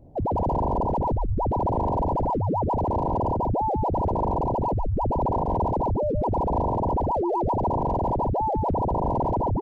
05 Faux Scratch
Burbling noise loop that sounds a bit like a turntablist scratching.
audio-art, fm-synthesis, itp-2007, noise